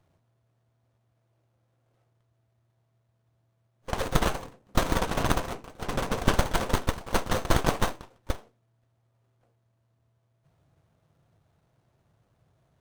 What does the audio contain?
quick locked metal door handle sound. As in - someone trying to open a locked door handle (interior home like a bedroom).